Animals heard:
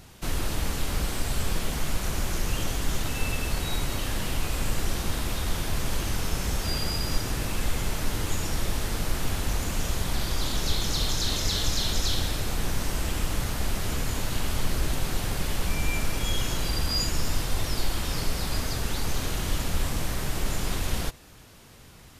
Black-capped Chickadee, Black-throated Green Warbler, Hermit Thrush, Louisiana Waterthrush, Ovenbird